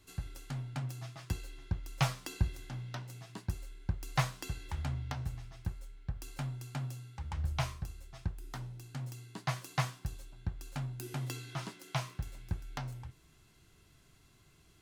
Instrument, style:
drum kit, afrocuban